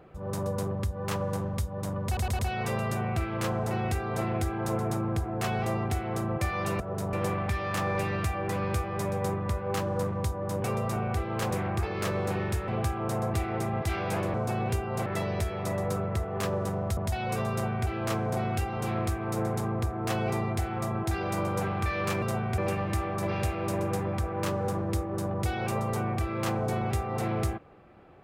Guitar jam im Am (Ableton live)
This is simple live improvisation with help Abletone live, where I played on my electric guitar. Recorded the guitar, bass, and drums loops for accompaniment, and use an echo-distortion electric guitar for a solo-lead party.
The sequence of chords - Am & G.
Temp - 120 bpm.
It will suit like a soundtrack for your different needs or background music for your podcasts. Enjoy:)